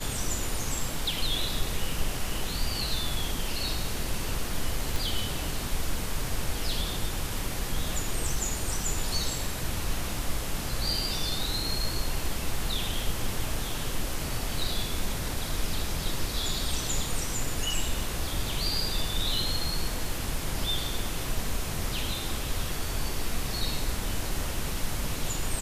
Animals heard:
Black-throated Green Warbler, Blackburnian Warbler, Blue-headed Vireo, Eastern Wood pewee, Ovenbird, Red-eyed Vireo